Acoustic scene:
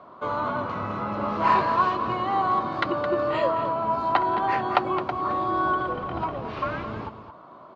car